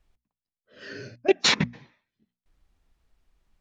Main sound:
sneeze